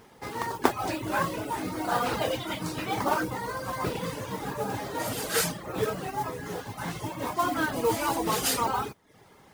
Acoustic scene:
restaurant